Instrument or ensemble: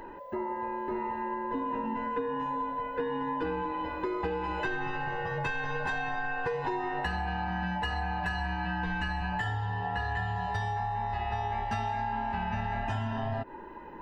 solo piano